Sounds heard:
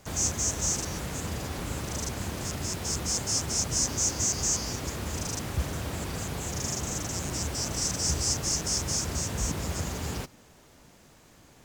insect, wild animals, animal